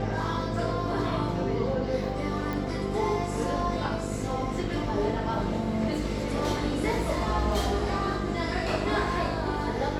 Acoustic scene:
cafe